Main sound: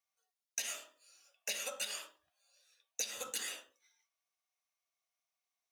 cough